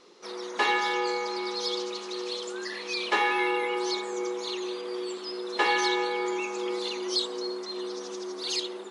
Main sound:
bell